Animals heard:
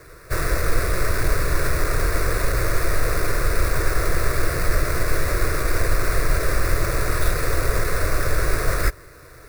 Blue-headed Vireo, Canada Warbler